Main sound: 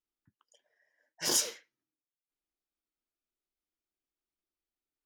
sneeze